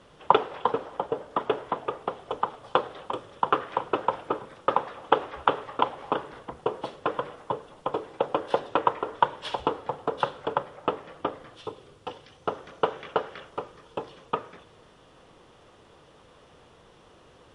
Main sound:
hammer